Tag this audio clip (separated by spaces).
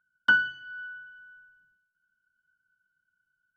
Upright-Piano Piano